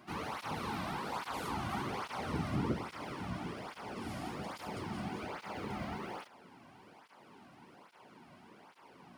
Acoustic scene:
street